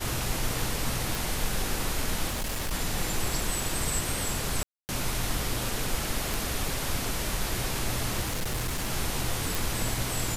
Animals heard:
Golden-crowned Kinglet